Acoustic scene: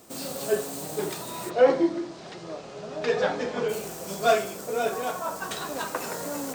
restaurant